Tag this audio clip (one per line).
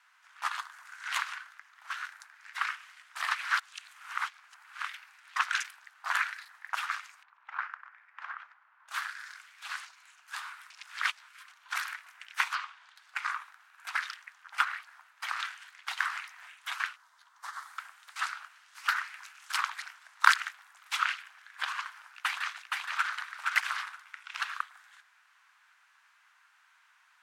boots
footsteps
mud
muddy
mud-squish
natural
natural-sounds
sound
sound-clip
sound-design
sound-effect
walking